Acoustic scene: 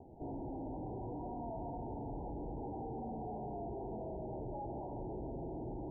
subway